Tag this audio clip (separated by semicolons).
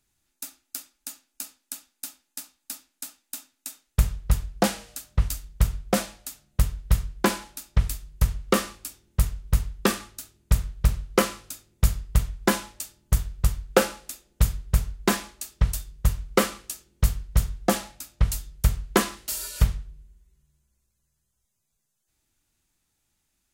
92-bpm; beat; drum; drums; hiphop; loop; percs